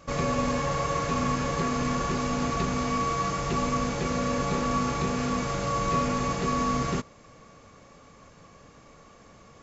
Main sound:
slide rail